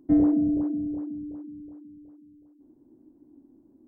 MACHADO JOANNA 2018 2019 GONG
I generated two risset drum track with different frequence decay and amplitude. I add a pluck radial effect. On the first track i add a strong reverberation effect to change all the song. I accelerated the second track. And then i create a gong noise ringtone